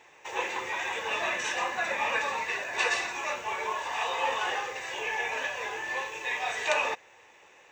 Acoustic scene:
restaurant